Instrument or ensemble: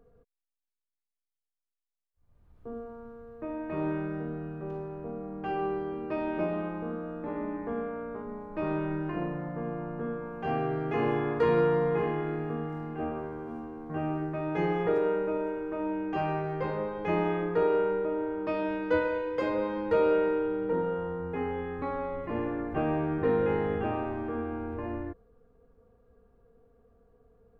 solo piano